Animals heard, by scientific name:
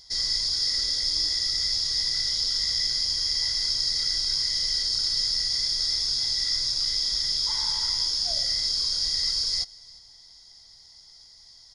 Boana albopunctata, Physalaemus cuvieri